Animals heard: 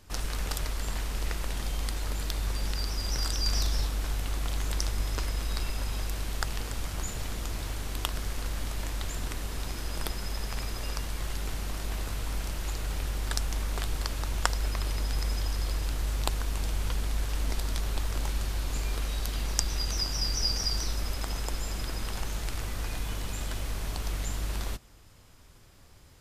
Dark-eyed Junco, Hermit Thrush, Yellow-rumped Warbler